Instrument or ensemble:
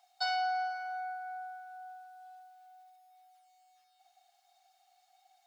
dan tranh